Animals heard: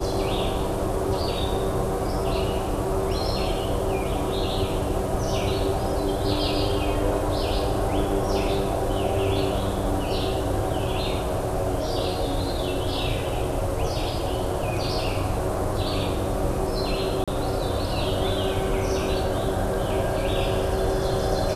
Ovenbird, Red-eyed Vireo, Scarlet Tanager, Veery